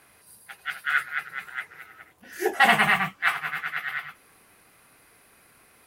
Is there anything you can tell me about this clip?
Horrifying Laughing
One of the most haunting sounds that I have ever captured. I got on the bus one day and didn't notice anyone on there when I sat down, and then a few moments later, I started hearing this sound. I was confused as to what to do. Do I turn around and look at this laugh-er in the face? What would a person laughing like this do to me if I looked at them? How could a person even laugh like this? It doesn't sound physically possible. As more and more people got on the bus, I saw nobody looking in his direction either. Am I maybe imagining this sound? IS THERE A TINY MANY LAUGHING IN MY HEAD?
Upon leaving the bus, I looked back and couldn't tell who must have made the sound, but regardless, it still literally shakes me a bit hearing this audio.
Recorded with an Android phone and edited in Audacity